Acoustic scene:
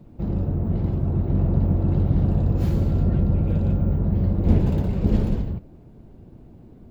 bus